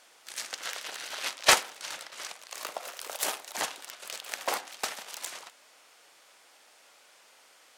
Book Torn Apart
The sound of a pocket-sized book (or perhaps a newspaper or magazine) being torn apart.
newspaper, tear